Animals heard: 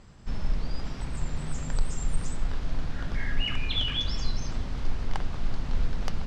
Black-throated Green Warbler, Blackburnian Warbler, Swainson's Thrush